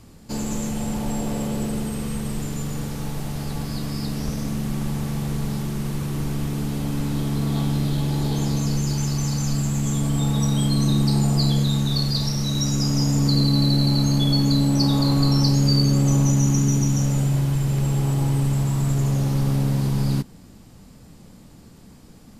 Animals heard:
Blackburnian Warbler, Golden-crowned Kinglet, Northern Parula, Ovenbird, Winter Wren